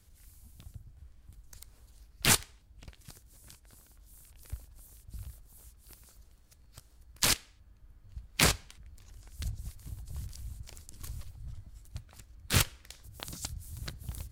wax 1 mono
Variation 1. Recording of a woman waxing her legs. Multiple actions were recorded. RODE NTG-2 microphone
wax, hair, legs, dry, waxed